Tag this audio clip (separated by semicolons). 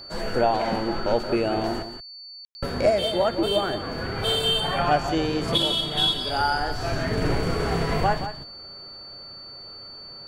Alley; Hashish; travellesque; Varanasi; Drugs; Pusher; India; Cocaine; Marijuana; field-recording; Opium; Marketplace